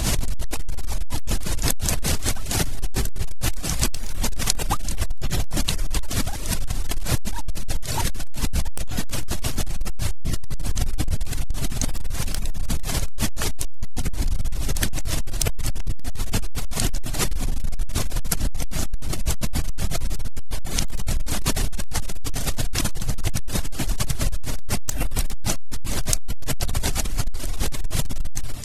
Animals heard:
Hawaiian Petrel